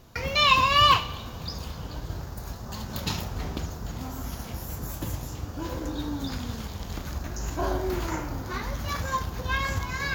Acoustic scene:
park